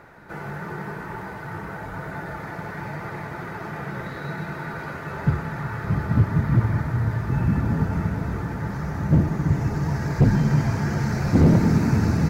Wind and windchimes recorded on mobile phone through open window. Slowed down with reverb added.
weather, wind